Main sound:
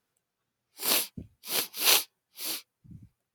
sniff